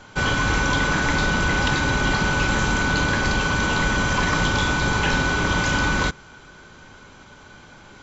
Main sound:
pump